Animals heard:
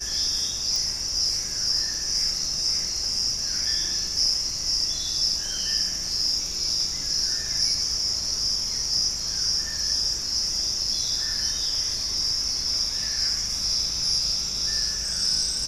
Black-faced Antthrush, Cinnamon-rumped Foliage-gleaner, Dusky-throated Antshrike, Gray Antbird, Hauxwell's Thrush, unidentified bird